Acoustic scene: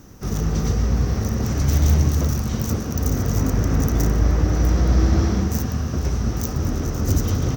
bus